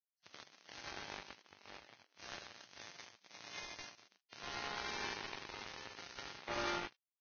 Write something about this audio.
Carillon Gorinchem The Netherlands